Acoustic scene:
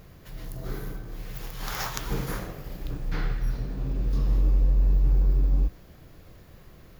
elevator